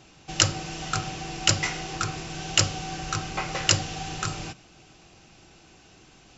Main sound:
valve